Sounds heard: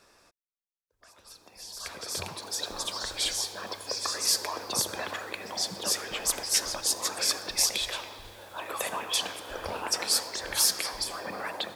whispering, human voice